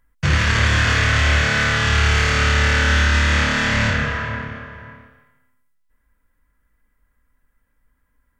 Capital Class Signature Detected (Reverb)
Here's another horn I made. It was stupid simple to make, however I liked the sound of it so I thought I'd upload it. I was inspired the capital ship horns in Elite:Dangerous that sound off whenever they drop in or out of hyperspace. This one is with reverberation.